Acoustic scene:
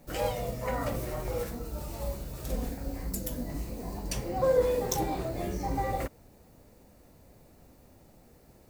crowded indoor